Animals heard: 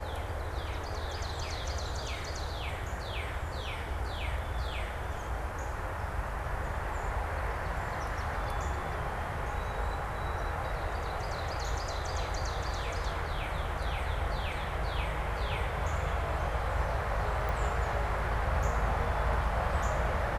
Northern Cardinal, Ovenbird, Song Sparrow, White-throated Sparrow